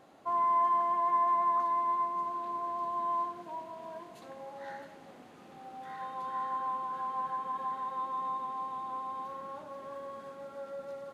The sound of the evening call to prayer. Recorded in the Bambalapitiya area of Colombo, Sri Lanka near a mosque as people make their way to pray. The sound of people passing, crows and traffic can also be heard.